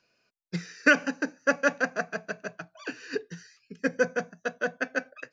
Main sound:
laughter